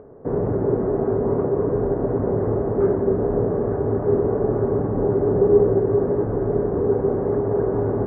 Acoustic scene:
elevator